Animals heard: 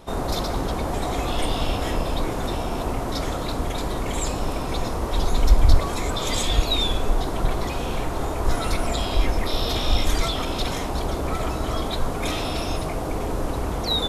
Red-winged Blackbird, unidentified bird